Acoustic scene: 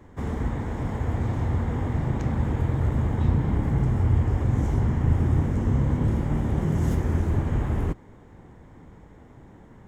residential area